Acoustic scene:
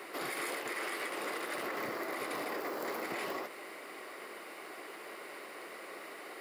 residential area